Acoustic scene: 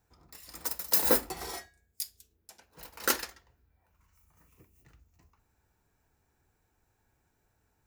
kitchen